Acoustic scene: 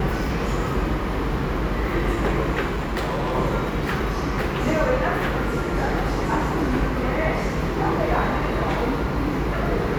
subway station